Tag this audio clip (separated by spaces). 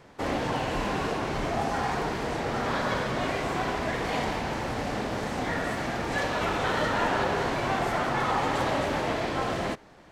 Canada Montreal space mall center shopping heavy people steps echo open